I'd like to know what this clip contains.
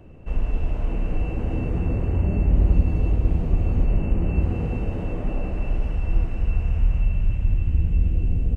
TURNTABLE BROWN NOISE mixed edited in AUDACITY
USED FX PHASER and PAULSTRETCH and You Wa Shock !
ENJOY !
Influanced by:
Lou Reed
Vernian Process
Uz jsme doma
Throbbing Gristle
Sunn O)))
Scott Walker
Recoil (band)
Moondog
Jonathan Davis and the SFA
Hella (band)
Brian Eno
Einstürzende Neubauten
Coil
John Cale
Boredoms
Björk
pink floyd
Arcturus
Autopsia
Karlheinz Stockhausen
Steve Reich
Sun Ra
Max Neuhaus
Mike Oldfield
Philip Glass
Aaron Funk
Morton Feldman
Aphex Twin
Brian Eno
Claude Debussy
Ivor Cutler
John Cage
Lustmord
kraftwerk
The Art of Noise
The Future Sound of London ( FSOL )
ZOVIET FRANCE
Musique Concrete
Tangerin Dream
Yello
DRONE, NOISESCAPE, SOUNDSCAPE